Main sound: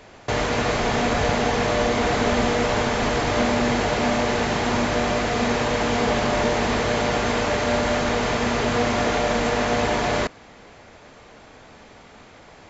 fan